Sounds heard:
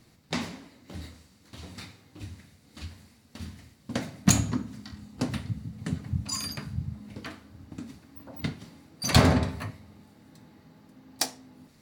door open close, footsteps, light switch